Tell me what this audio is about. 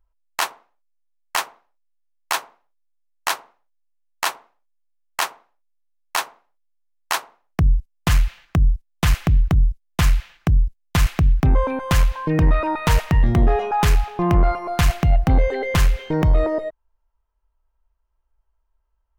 Mix Down Intro
intros, effect, sfx, sound, ringtone, loop, electronic, intro, jam, startup, digital, remix